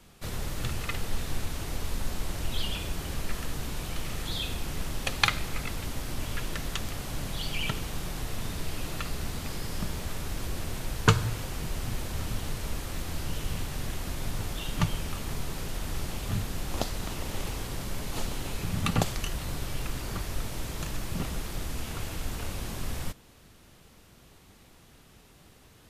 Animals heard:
Black-throated Blue Warbler, Red-eyed Vireo